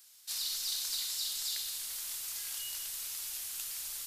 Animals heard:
Ovenbird, Wood Thrush